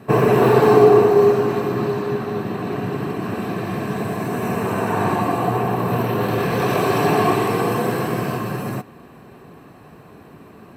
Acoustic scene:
street